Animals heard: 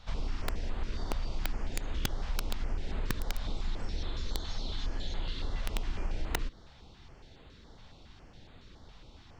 Black-capped Chickadee, Black-throated Green Warbler, Hermit Thrush, Ovenbird